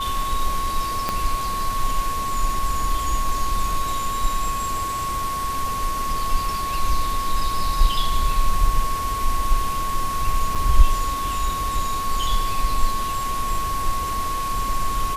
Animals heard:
American Robin, Golden-crowned Kinglet, Mountain Chickadee, Red-breasted Nuthatch, Western Tanager, Yellow-rumped Warbler